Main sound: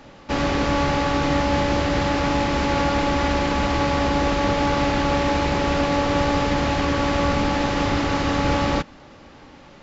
fan